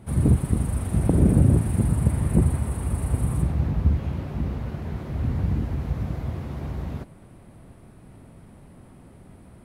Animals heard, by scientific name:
Okanagana canadensis